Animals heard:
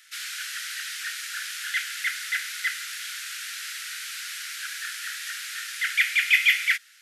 American Robin